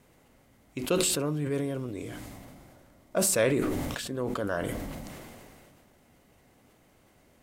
21 Renato Mendes Mod 4 exer 4
work, music